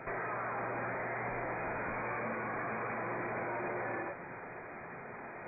Inside the Smithsonian Museum of Racism and Genocide recorded with DS-40 as the left microphone mysteriously stopped working and salvaged as a monophonic recording in Wavosaur.